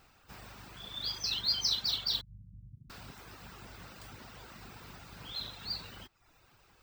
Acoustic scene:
park